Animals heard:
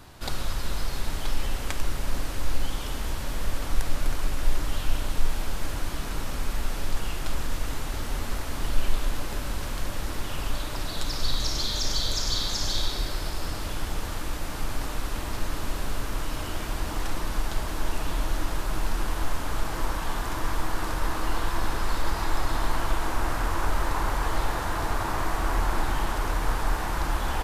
Ovenbird, Pine Warbler, Red-eyed Vireo